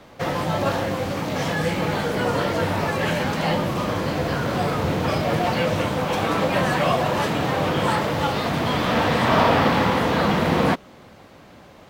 130720 Trogir 17Gradska 4824
Stereo recording of a crowded café on a small square in the center of the Croatian town of Trogir.
Ther recorder is situated in an enclosed alcove in a wall, facing the café and the tables.
It is a quiet summer evening, lots of tourists from all over the world are sitting at the tables.
Recorded with a Zoom H2 with a mic-dispersion of 90°